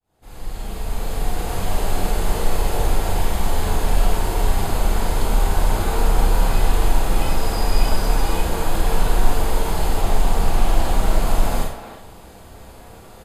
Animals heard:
Red-breasted Nuthatch, Yellow-rumped Warbler